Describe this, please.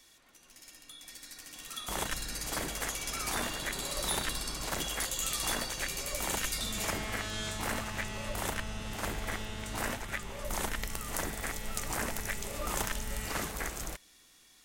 SonicPostcard HD Heidi&Hetty
Here is Heidi & Hetty's composition, Heidi and Hetty worked realy hard on this, they made some fantastic recordings and have edited this really well. They have used some sound effects in here but not many - Have a listen and see what you think. Can you identify the sounds and which ones were effected?
humprhy-davy, sonicpostcard, cityrings, Heidi, Hetty, UK